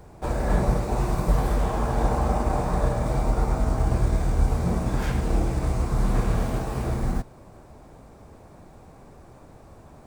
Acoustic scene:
elevator